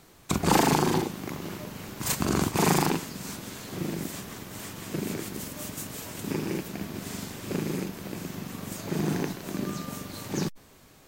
cat cute sleep